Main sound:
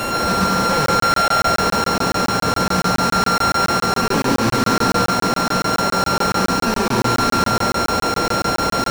sigh